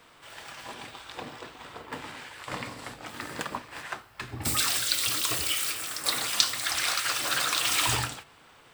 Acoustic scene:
kitchen